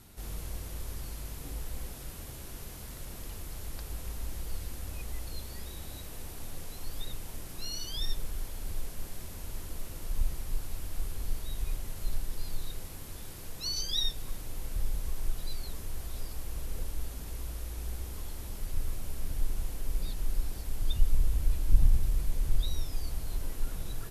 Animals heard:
Hawaii Amakihi